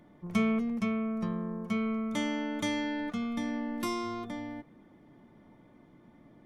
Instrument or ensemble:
acoustic guitar